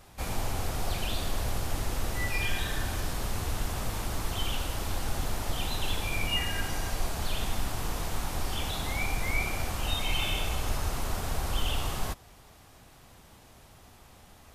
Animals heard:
Red-eyed Vireo, Tufted Titmouse, Wood Thrush